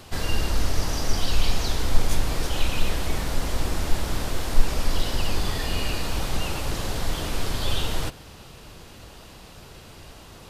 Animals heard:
Chestnut-sided Warbler, Pine Warbler, Red-eyed Vireo, Wood Thrush